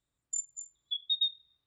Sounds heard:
chirp and tweet, bird vocalization and bird call and bird song, bird, wild animals, animal